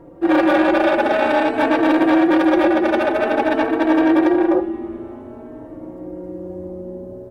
recordings of a grand piano, undergoing abuse with dry ice on the strings